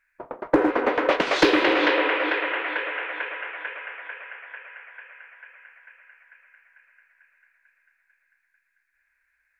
loop filtrator2
filtered percussion loop with fx